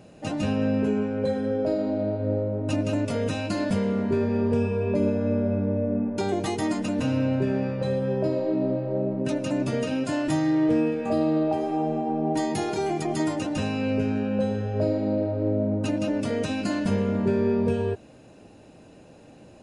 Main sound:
guitar